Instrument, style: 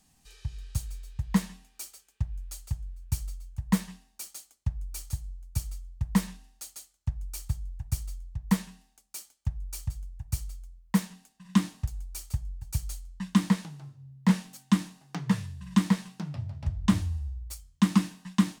drum kit, hiphop